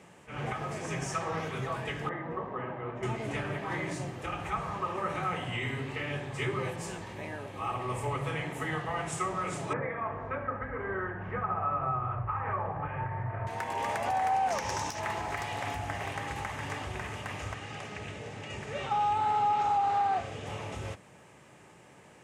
A home team player comes up to bat. He is announced, and a fan yells out his name. He connects with a pitch but hits it foul.